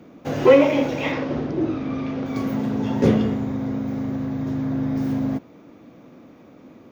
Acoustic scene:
elevator